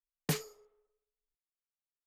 TamboMidas Tambourine Snare Drum - Nova Sound
Drum, EDM, Sound, FX, TamboMidas, Loop, Clap, Tambourine, Drums, TamboRock, House, Percussion, Snare, Nova, Dance